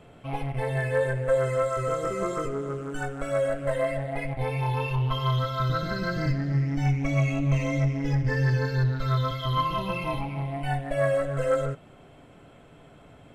this is a tribute 2 Russian tennis player Yelena Dementieva. Oh my god, she's gorgeous! recorded with Freeware Cheeze Machine in Logic Express..